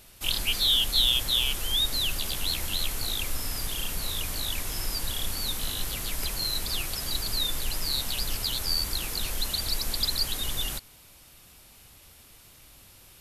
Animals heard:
Eurasian Skylark